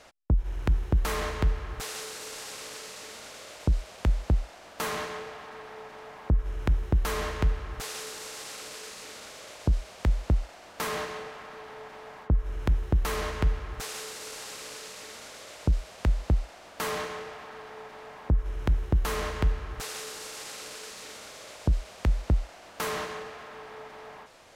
80 bpm doom-industrial groove
background, electronic, industrial, music, rock, score